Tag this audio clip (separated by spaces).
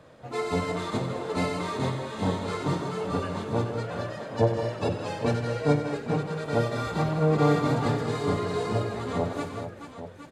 alpine alps austria bavaria field-recording folk-music openair switzerland